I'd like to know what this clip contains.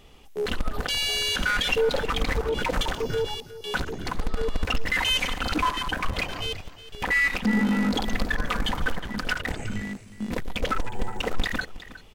Created a module chain with the intention of generating something "inhuman". "weird sounds" initial render, "weirder sounds" adjusted with additive synth elements toned down, "weirdest sounds" I realized I could open a portal to hell by focusing on one modulation path after the previous adjustments.